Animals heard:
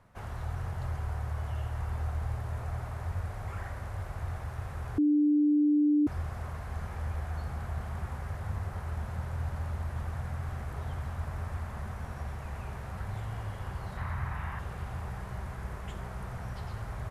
Red-bellied Woodpecker